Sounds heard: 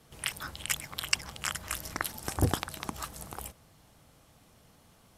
cat, domestic animals and pets, animal